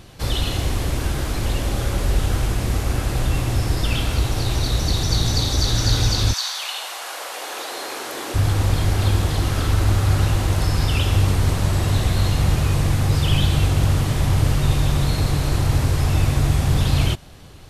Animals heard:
Eastern Wood-Pewee, Ovenbird, Red-eyed Vireo